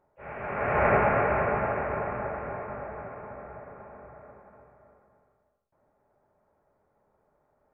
underwater explosion effect with reverb